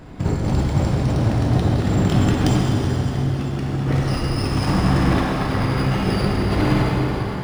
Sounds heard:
motorcycle, motor vehicle (road), vehicle